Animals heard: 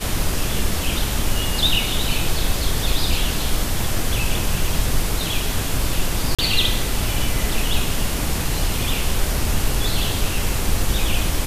Hermit Thrush, Ovenbird, Red-eyed Vireo